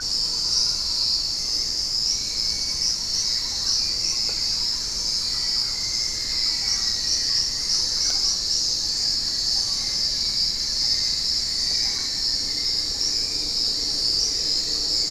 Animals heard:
Black-faced Antthrush, Fasciated Antshrike, Hauxwell's Thrush, Mealy Parrot, Thrush-like Wren, unidentified bird